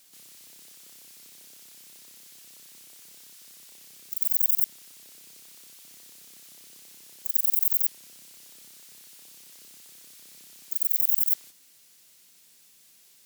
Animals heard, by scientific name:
Antaxius chopardi